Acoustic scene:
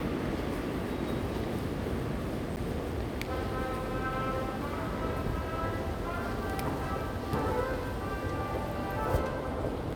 subway station